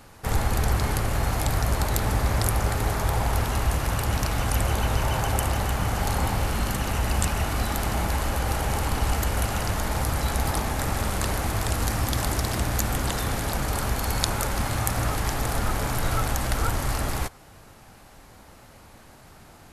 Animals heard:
Blue Jay, Canada Goose, Northern Flicker